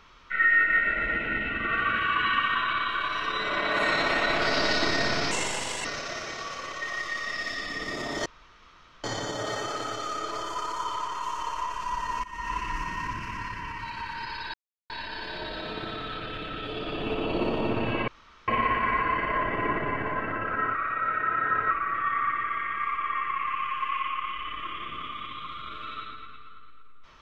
Space Predator
Heavily processed VST synth sounds using various reverbs, tremolo and LFO sweeps.
Alien, Creepy, Scary, Sci-Fi, Space, Spooky, Strange, VST